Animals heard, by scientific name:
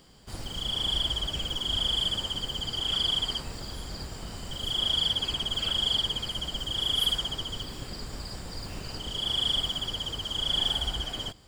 Teleogryllus mitratus